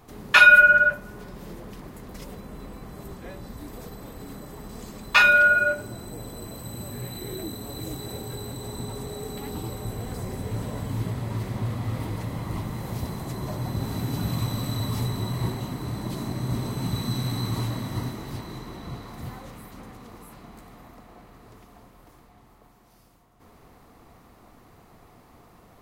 tram bell
A bell on a tram in Edinburgh